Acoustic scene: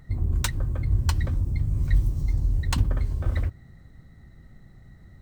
car